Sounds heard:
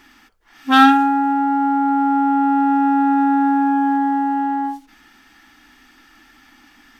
wind instrument and woodwind instrument, musical instrument, music